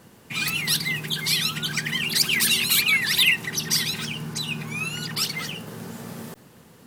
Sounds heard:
chirp and tweet, bird vocalization and bird call and bird song, bird, wild animals, animal